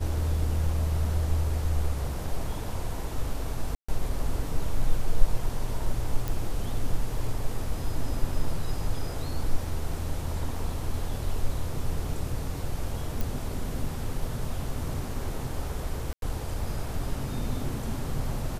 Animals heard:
Black-capped Chickadee, Black-throated Green Warbler, Ovenbird